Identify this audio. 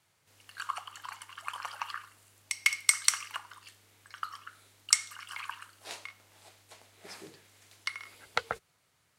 Paintbrush being cleaned in a jar - faster version
paintbrushes, painting, jar